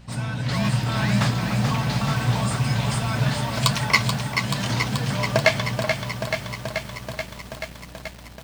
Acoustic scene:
restaurant